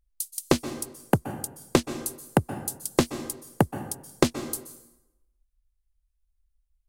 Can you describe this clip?
SimpleBeat97bpmVar1
This is a very basic beat which has some kind of nice groove. I left it rather dry so you can mangle it as you please.
97-bpm, beat, drum, drums, dry, groove, simple, variations